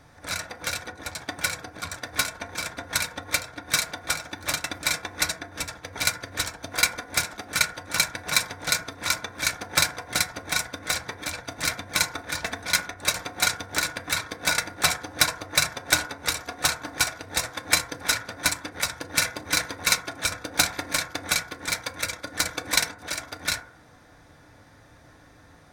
Recently we purchased a scale from IKEA, when we finally got around to using it we realized that it must be off, as I do not weigh 240 lbs. As we did not have a receipt, or the desire to drive 2 hours to return a $10 scale the only course of action left to me was to take the damn thing apart and record its insides. (What else?)
I recorded and edited together around 7 and a half minutes of various configurations and performances of me making some sort of repetitive, engine-like sound. I can foresee myself using these sounds for an old-timey engine or car .
engine, model-t, cheap